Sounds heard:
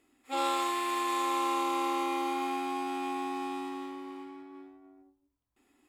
harmonica, musical instrument, music